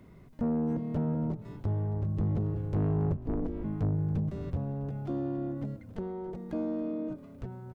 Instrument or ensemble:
acoustic guitar